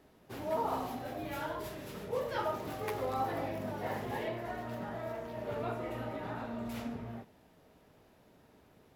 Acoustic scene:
cafe